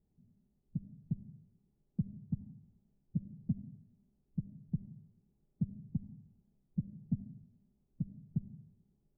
Simple heart beat sound I made for anyone to be able to use in any project 100% free.